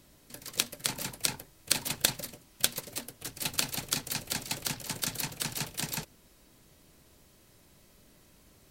manual typewriter with several end returns